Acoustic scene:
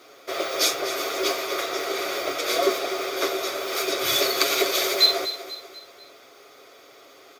bus